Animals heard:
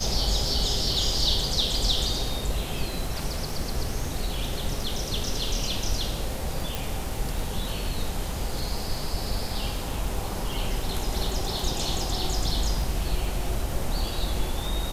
Black-throated Blue Warbler, Eastern Wood pewee, Ovenbird, Pine Warbler, Red-eyed Vireo